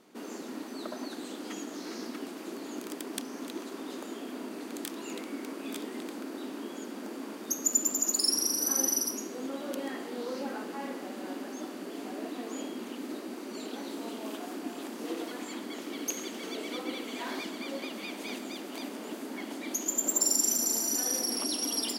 20160308 05.tropical.day
Dawn ambiance in a tropical, rural area, with insects, bird callings, some voices, and bubbling noise from a nearby hot tub. Recorded at Puerto Iguazu (Misiones, Argentina) using Soundman OKM capsules into FEL Microphone Amplifier BMA2, PCM-M10 recorder